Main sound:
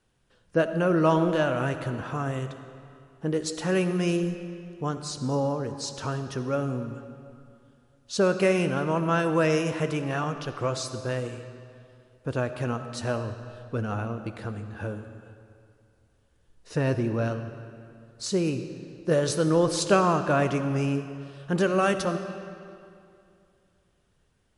speech